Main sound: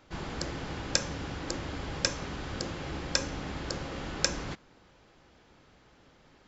valve